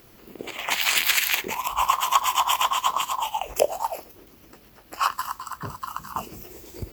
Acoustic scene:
restroom